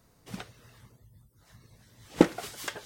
Chair-Dining Chair-Wooden-Person-Sit-02
This is the sound of someone sitting down or getting up from an old squeaky dinning room chair.
Woman, Struggle, Chair, Female, Man, Person, Adjust, Wooden, Sit, Get-Comfortable, Male, Move, Move-Around